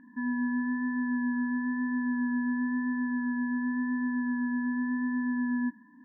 Long stereo sine wave intended as a bell pad created with Cool Edit. File name indicates pitch/octave.
synth, multisample, pad